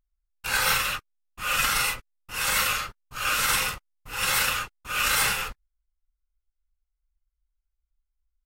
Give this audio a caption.
Dragging wood across carpet
dragging end of a longboard across a carpet floor
longboard, MUS152, carpet